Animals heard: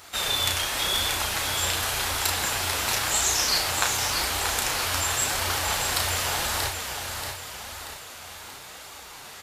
Black-capped Chickadee